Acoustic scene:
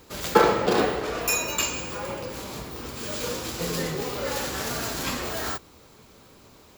cafe